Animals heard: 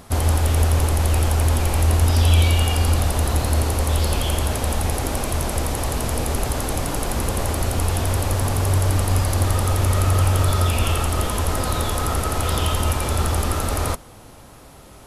Canada Goose, Red-eyed Vireo, Wood Thrush